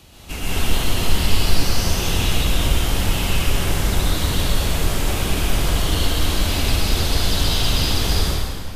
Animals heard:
Black-throated Blue Warbler, Ovenbird, Red-eyed Vireo